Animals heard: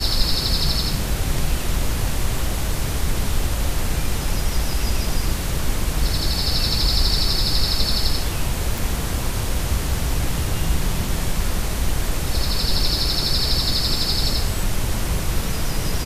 Dark-eyed Junco, Golden-crowned Kinglet, Yellow-rumped Warbler